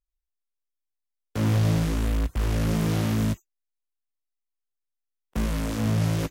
HUGE BASS
edm, LFO, Dub, free-bass, dubstep, low, Wobbles, effect, wobble, sub, bass